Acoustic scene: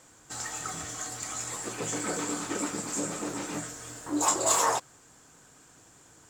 restroom